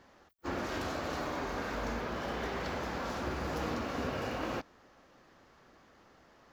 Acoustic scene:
crowded indoor